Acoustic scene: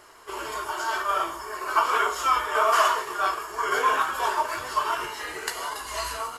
crowded indoor